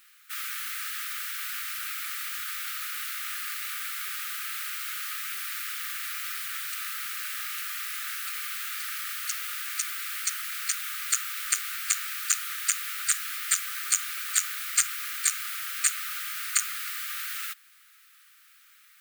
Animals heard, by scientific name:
Eupholidoptera smyrnensis